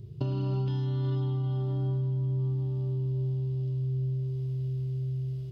chordal meandering 1
some chords with an impulse response from a pcm 70 reverb
chords, guitar, ambient